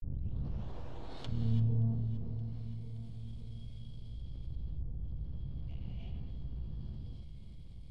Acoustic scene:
elevator